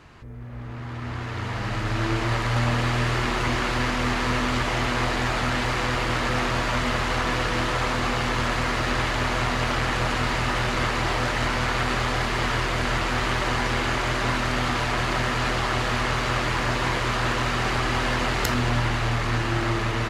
A small table fan.
air, fan, machine, wind